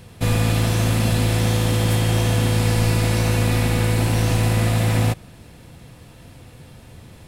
Moteur from construction machine. Use H4n Pro 2018.08